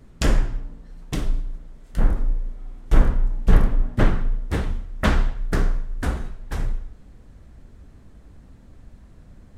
niño camina en un piso de superboard